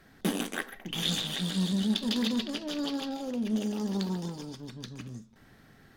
A sound you make when you clean your teeth.